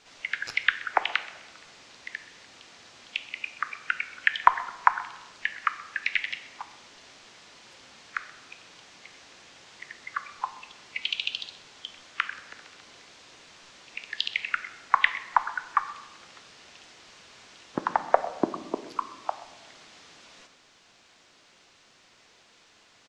East Finchley Bats 26th July 2018
Silence truncated
Microphone: Magenta Bat5
Recorder: Olympus LS10
Processing: Audacity
Location: East Finchley
Bats, Field, recording, Wildlife